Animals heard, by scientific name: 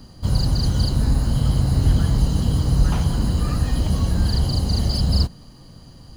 Teleogryllus mitratus